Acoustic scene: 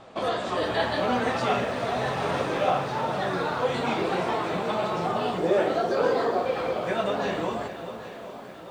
crowded indoor